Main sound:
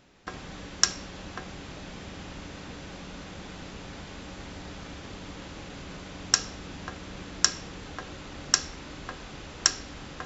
valve